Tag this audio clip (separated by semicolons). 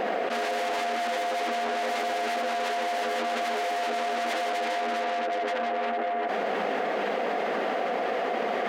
corpus; distorted